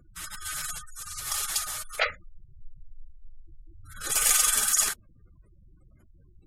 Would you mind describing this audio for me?
Window Blinds
blinds, curtain, window